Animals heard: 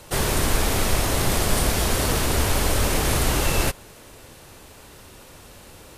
Hermit Thrush